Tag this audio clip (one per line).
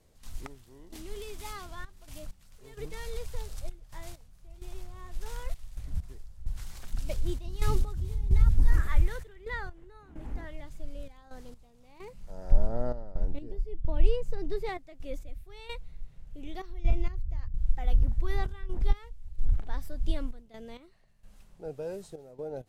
ambience
argentina
circuito-valentin-lauret
cordoba
engine
field-recording
girl
nature
noise
race
racing
sound
talking
voice
zoomh4